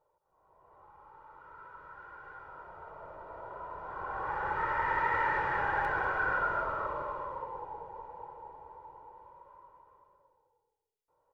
gust of wind
WIND MOVING FROM LEFT TO RIGHT
left, gust, right